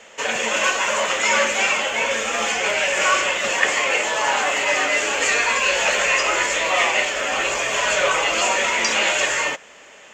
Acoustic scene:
crowded indoor